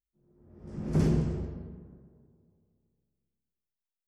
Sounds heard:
slam, door, domestic sounds and home sounds